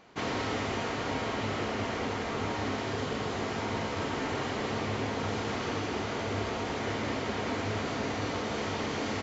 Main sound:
fan